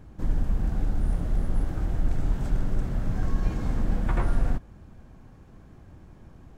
20070624 082311 haven vetrek java
On a ferry to Bali in the Harbour at Java, Indonesia.
- Recorded with iPod with iTalk internal mic.
ferry, field-recording, indonesia